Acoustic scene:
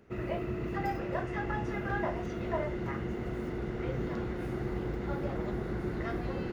subway